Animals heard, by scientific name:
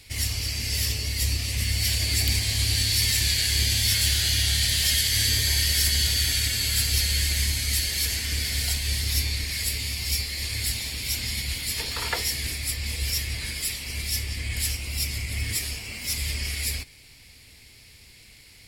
Acanthoventris drewseni